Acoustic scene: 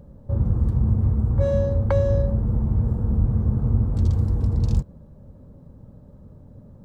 car